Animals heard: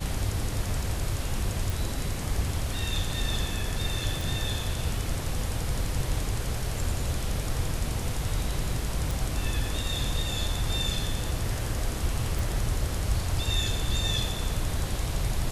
Blue Jay